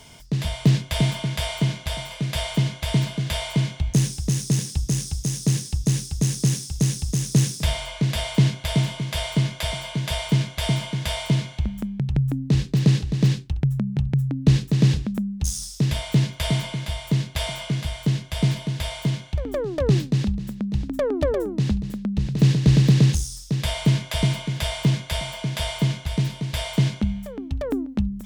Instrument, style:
drum kit, afrocuban